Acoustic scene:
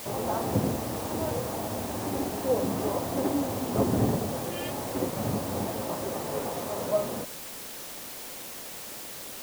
bus